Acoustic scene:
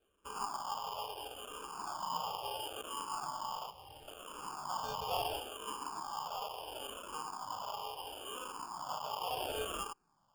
crowded indoor